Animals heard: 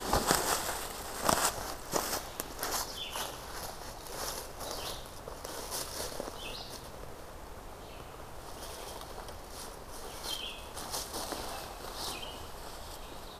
Ovenbird, Red-eyed Vireo